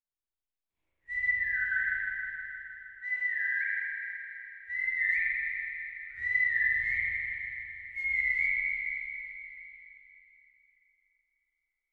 Attention Whistle
Sharp whistle to get someone's attention
whistle, female, attention, vocal, voice, human